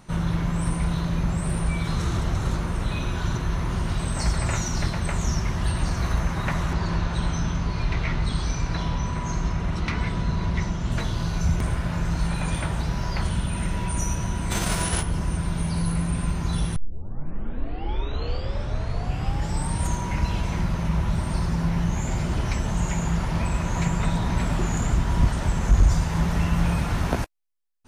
metal gate with birds behind it
Kind of a weird sound! Birds behind a large metal garage door in Brooklyn. Recorded with an iPhone. Also wind and street noise. Good luck using this one!
field-recording, gate, street